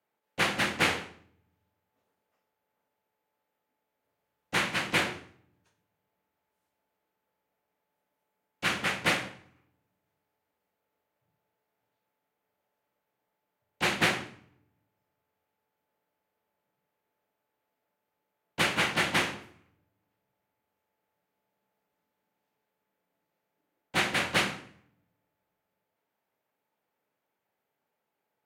knocking on metalic door
knocking tree times on a metalic door, close up, several takes.
Note that a small electric rumble should be removed
France, 2018
recorded with Schoeps AB ORTF
recorded on Nagra Ares BB
knocking, metalic, door, knock, knocks